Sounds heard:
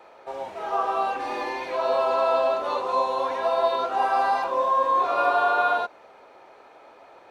singing, human voice